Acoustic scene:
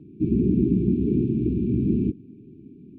subway